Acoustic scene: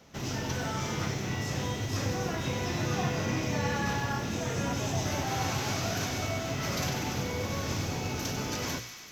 crowded indoor